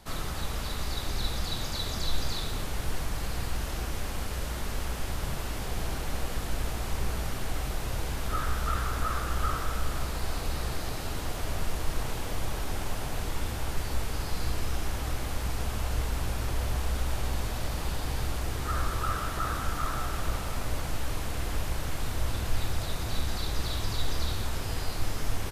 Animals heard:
American Crow, Black-throated Blue Warbler, Ovenbird, Pine Warbler